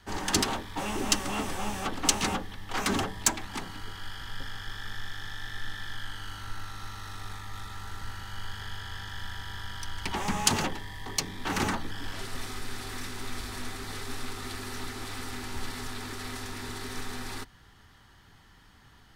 VHS player
Some sounds from a VHS recorder (only playing and rewinding, not recording). Because I also had to press buttons, I did not manage to keep the mic completely stationary. There might also be some background sounds, and of course you can hear the button presses.
data, player, rewind, vhs, video